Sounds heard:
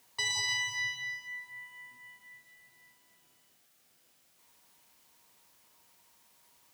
keyboard (musical), musical instrument, music